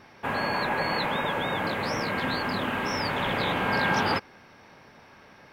Airplain landing
The recording was made on 30. 05. 2022. in Budapest, Liszt Ferenc International Airport. Not the best quality but usable.